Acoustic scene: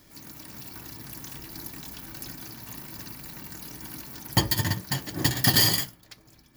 kitchen